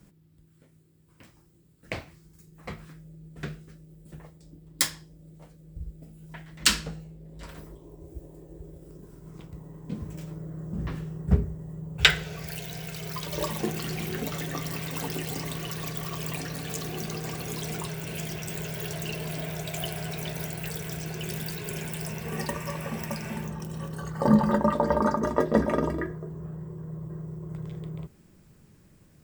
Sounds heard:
door open close, footsteps, light switch, running water